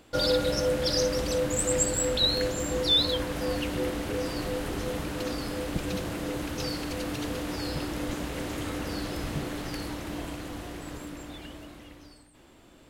Aluminium pole 1
A recording I made hitting a large metal pole I found in Kielder Forest, Northumberland UK.
Recorded on a Zoom H2N, normalised to -6dBFS with a fade out.
ambient, bird, birds, birds-in-the-background, clang, field-recording, kielder, metal, metallic, nature, pole, sonorous, water